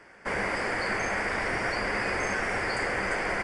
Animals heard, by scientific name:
Adenomera marmorata